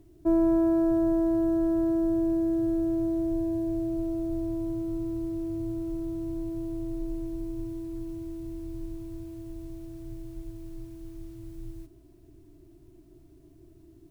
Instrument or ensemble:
grand piano